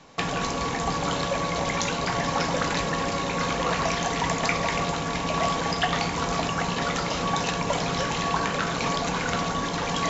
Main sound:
pump